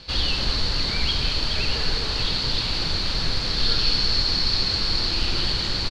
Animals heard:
Pine Warbler, Red-eyed Vireo, Scarlet Tanager